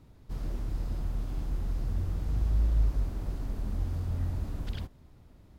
Suburban ambience - Moscow region, birds, distant train pass-by, distant cars, summer OMNI mics
Suburban ambience - Moscow region, distant train pass-by, birds, distant cars, summer
Roland R-26 OMNI mics